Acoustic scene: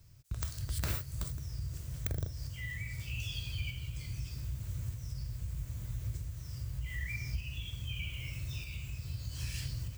park